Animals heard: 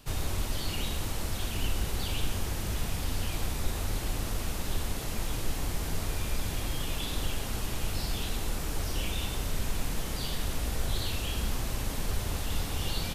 Red-eyed Vireo